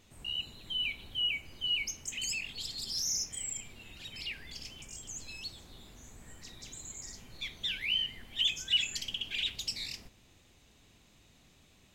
140809 FrybgWb Vineyard Evening R
A summer evening in a vineyard by the German town of Freyburg on Unstrut.
The recording abounds with natural background noises (wind in trees, birds, insects) and with distant traffic noise from the town below.
The recorder is located at the top of the vineyard, facing across the valley below.
These are the REAR channels of a 4ch surround recording.
Recording conducted with a Zoom H2, mic's set to 120° dispersion.
vineyard, atmosphere, ambiance, Unstrut, field-recording, ambience, atmo, summer, birds, Freyburg, ambient, surround, nature, rural, 4ch